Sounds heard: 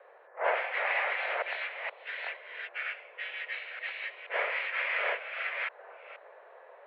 bird, wild animals, animal